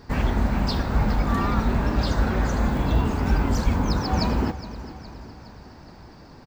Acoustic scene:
park